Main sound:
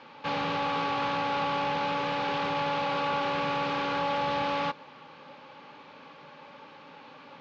fan